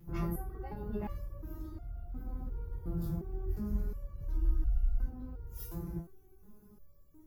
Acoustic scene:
car